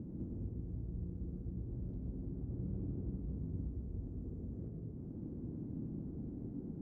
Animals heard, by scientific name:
Chorthippus biguttulus